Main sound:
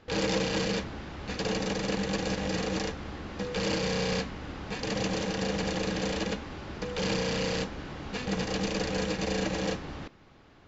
slide rail